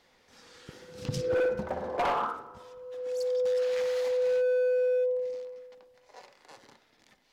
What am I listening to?
plastic feedback
unicel frotado, golpeado produciendo mucho feedback
rubbed, feedback, plastic, Unicel, rub